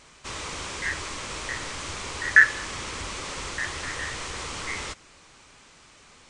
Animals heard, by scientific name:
Boana bischoffi